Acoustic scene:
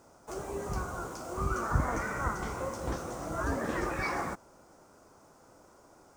park